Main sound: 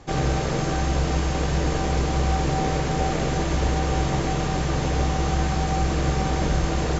fan